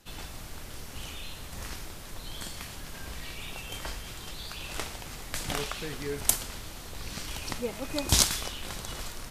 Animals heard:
Hermit Thrush, Red-eyed Vireo